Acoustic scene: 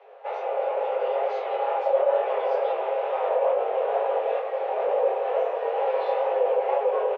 subway